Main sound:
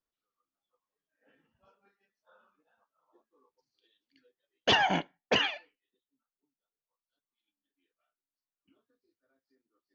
cough